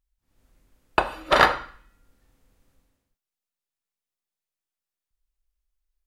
laying down a plate on a wooden table